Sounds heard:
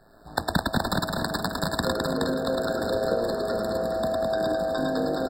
coffee machine, keyboard typing, phone ringing